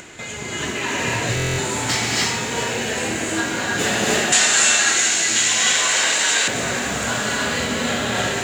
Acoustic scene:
cafe